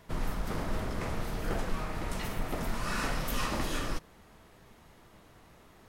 Clip recorded with a Zoom H1 in a corridor under the hospital in Umeå, northern Sweden